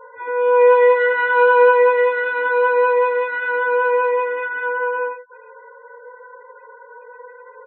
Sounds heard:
bowed string instrument, musical instrument, music